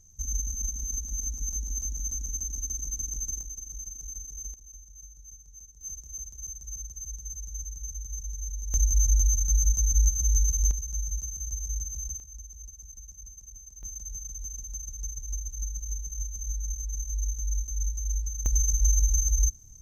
A bass note created with the free version of the "Dronos" VST
Turned down to 10 bpm
Effects: Reverb, Compressor.
ambient, atmosphere, bass, cavern, cavernous, dark, deep, drone, effect, fx, gloomy, odds, pad, sinister, soundscape, soundshape, sub, subwoofer